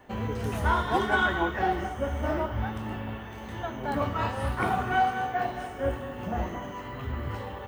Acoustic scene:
park